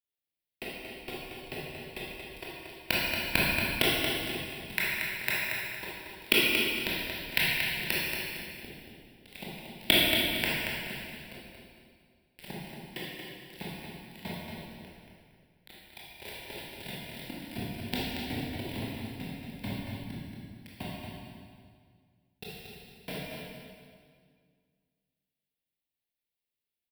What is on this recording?
Slicing and chopping onions on a wooden board with a stainless steel knife
Recorded with Zoom H4N , unprocessed
board, chop, chopping, cooking, food, kitchen, knife, onion, slice, slicing, vetegales, wood